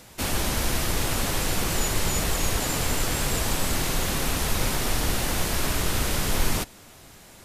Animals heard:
Golden-crowned Kinglet